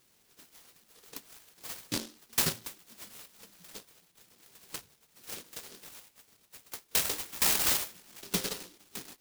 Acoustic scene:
kitchen